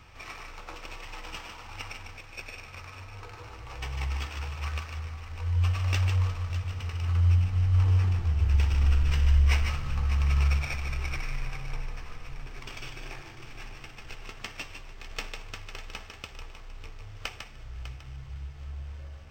Scrapping and Bending Cheap Alu PROCESSED REVERBED
The same Sample with some Reverb added.
Makes it sound a bit more eerie, maybe just funny.
<Scrapping and Bending Cheap Alu.
Exactly, its the cap of a cheap alluminium Box,
Scrapped over with a metallic Brush full of Cat's Hair. lol
Pure spontaneous improvisation>
alu, cheap, bending